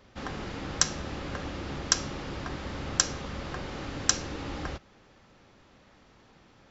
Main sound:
valve